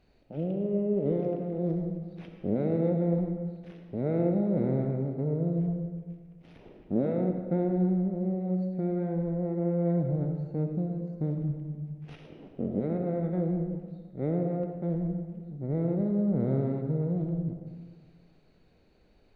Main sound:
singing